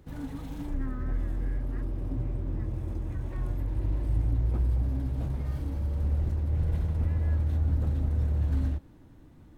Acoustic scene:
bus